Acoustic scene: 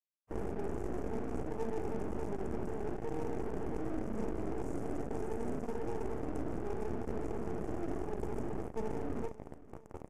subway station